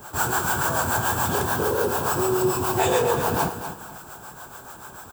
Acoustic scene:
residential area